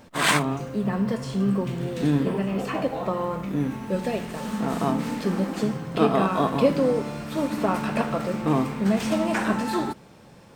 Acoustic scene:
crowded indoor